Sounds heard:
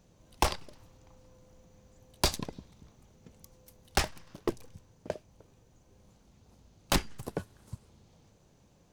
wood